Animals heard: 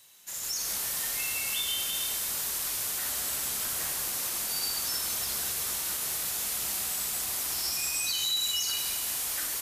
Hermit Thrush, Northern Parula